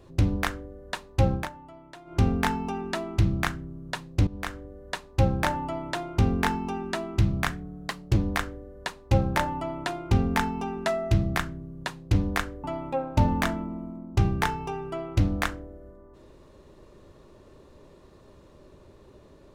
Es una cancion realizado con instrumentos virtuales gratuitos.
It is a song made with free virtual instruments.
alegria, intro, song, video